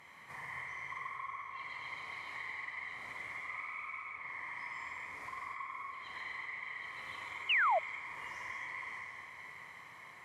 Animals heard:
American Robin